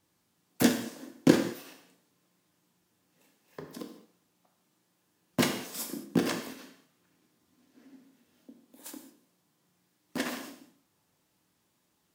Tupperware with cereal, handling, open lid
opening and closing the lid of a large piece of plastic tupperware
cereal, cooking, handling, kitchen, lid, open, plastic, pop, top, tupperware